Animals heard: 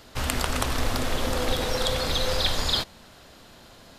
Ovenbird, Winter Wren